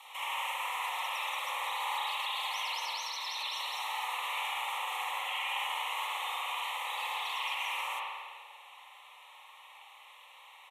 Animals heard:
Chestnut-sided Warbler, Magnolia Warbler, Mourning Warbler, Red-eyed Vireo